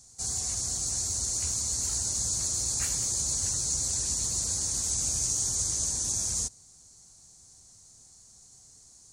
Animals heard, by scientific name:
Neotibicen linnei